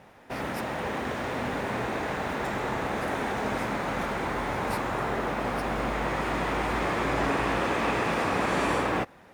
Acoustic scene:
subway station